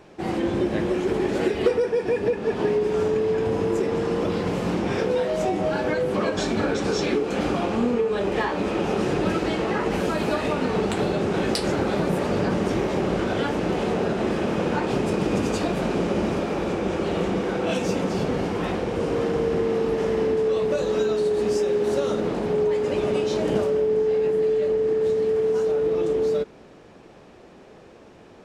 Barcelona's Subway train sounds.
It's part from any modern city. People talking while it's moved by the underground from one place to another. Noise from machines. Acoustic signals. Booting. Stopping. After opening doors, a drastic level difference, due to external noises coming from the stations, amplified by their architecture: closed and using stoned materials. Mechanical noises moving wagons. Mechanical voices through the speakers to site passengers. Suddenly, in a stop, a control of the tickets. Tickets are required to the passengers, and thanks are given to those that payed. They go down on the next station. Sounds keep going: passengers talking, wheels over the rails, taca-taca from the hard parts on the wagon... and, always, motor sounds, lots of them...
soundscape, barcelona, subway, train